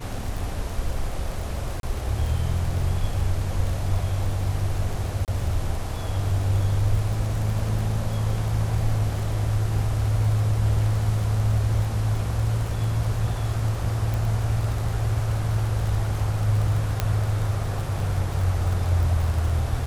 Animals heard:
Blue Jay